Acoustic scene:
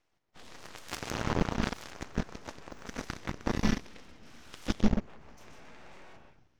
bus